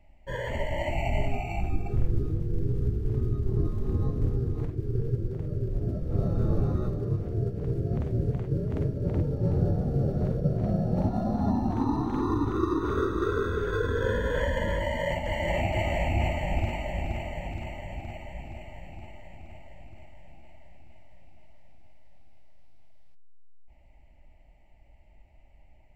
Deep space wave
noise, sound, space, transformed, wave, weird